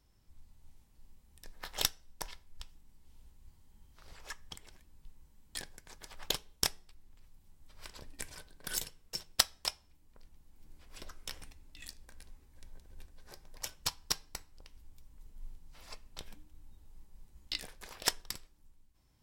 unscrewing and screwing the metal lid on an old glass cola bottle. Shaking the bottle with water inside as well.
aluminum, glass, screw, lid, unscrew, cap, water, shake, metal, bottle